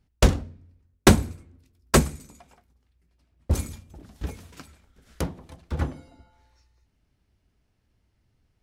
door wood hits impacts small break through clumsy metal thing fall